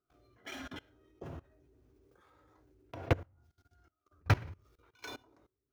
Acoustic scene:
kitchen